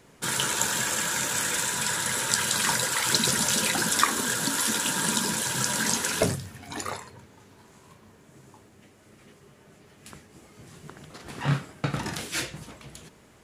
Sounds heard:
running water